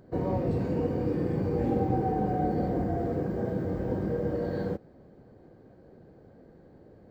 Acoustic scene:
subway